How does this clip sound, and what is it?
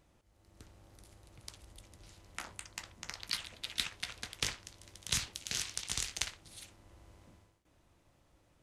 A lot of sound design effect sounds, like for breaking bones and stuff, are made from 'vegetable' recordings. Two Behringer B-1 mics -> 35% panning.